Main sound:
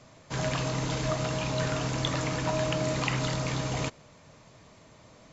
pump